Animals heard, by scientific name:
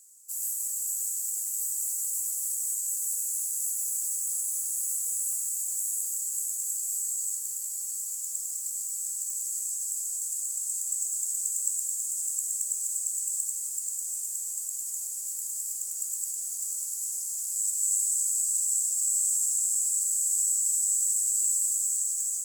Decticus albifrons